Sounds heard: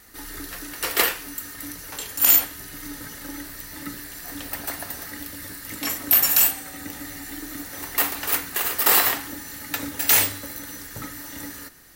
cutlery dishes, running water